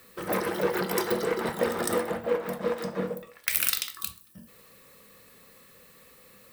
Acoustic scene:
restroom